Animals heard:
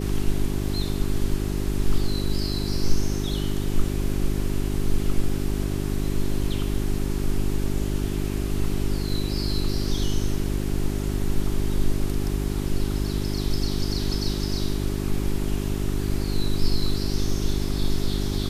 Black-throated Blue Warbler, Blue-headed Vireo, Ovenbird